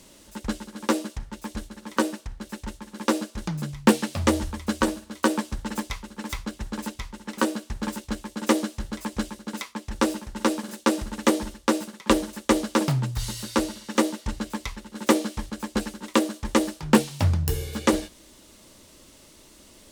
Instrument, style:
drum kit, latin